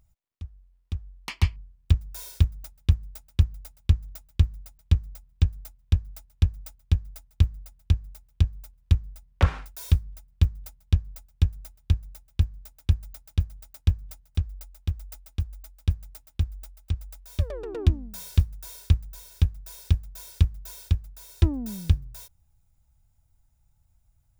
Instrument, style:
drum kit, dance